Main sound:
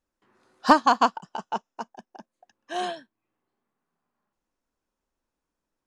laughter